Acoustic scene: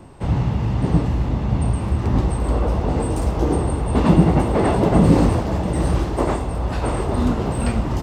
subway